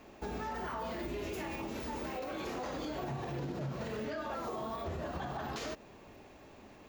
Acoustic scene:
cafe